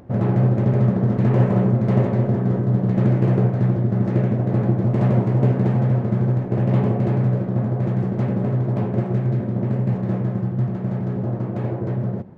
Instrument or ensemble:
timpani